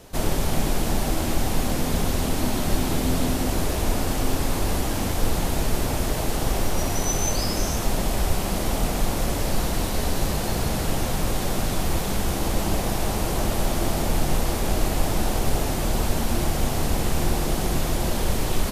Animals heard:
Black-throated Green Warbler, Ovenbird